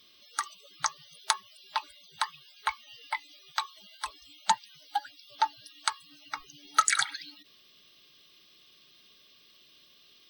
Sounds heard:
drip, liquid